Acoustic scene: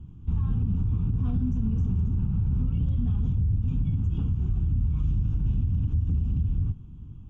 bus